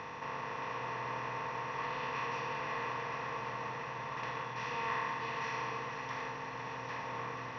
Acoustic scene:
elevator